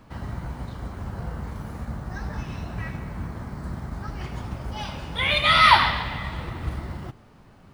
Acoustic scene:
park